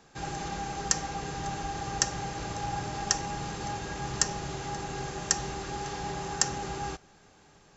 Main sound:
valve